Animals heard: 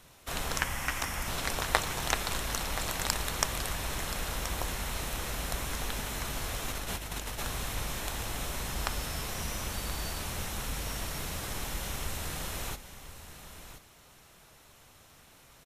Black-throated Green Warbler